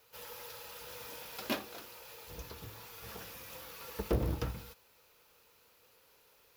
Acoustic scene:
kitchen